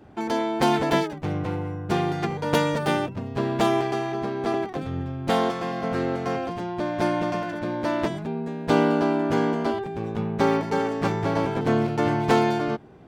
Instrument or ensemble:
acoustic guitar